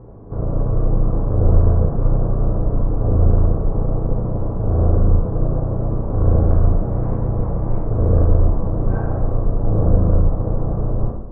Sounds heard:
purr, cat, domestic animals and pets, animal